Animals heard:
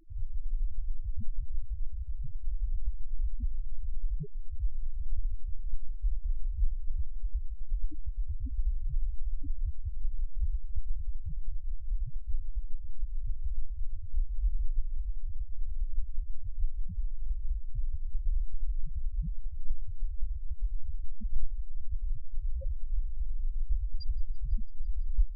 American Redstart, Magnolia Warbler